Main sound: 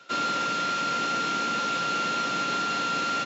pump